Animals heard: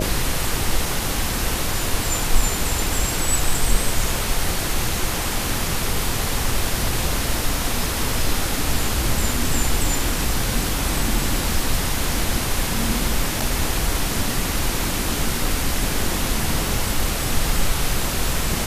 Golden-crowned Kinglet